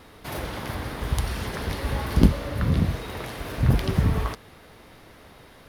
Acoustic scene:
subway station